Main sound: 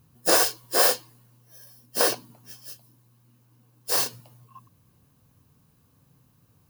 sniff